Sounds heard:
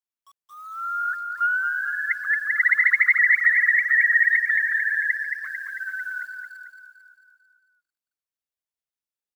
bird, wild animals, animal